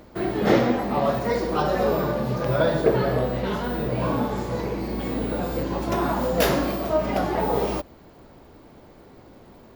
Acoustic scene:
cafe